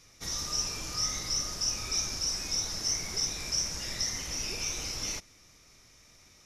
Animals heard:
Hauxwell's Thrush, Horned Screamer, Russet-backed Oropendola, Undulated Tinamou, White-winged Becard